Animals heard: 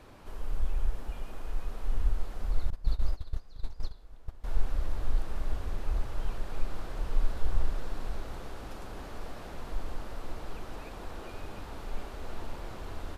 American Robin, Ovenbird